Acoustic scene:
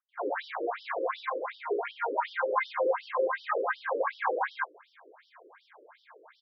crowded indoor